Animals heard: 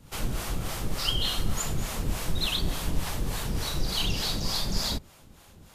Blue-headed Vireo, Ovenbird, Red-eyed Vireo, Unknown